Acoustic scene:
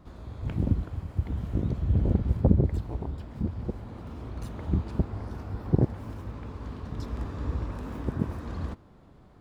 residential area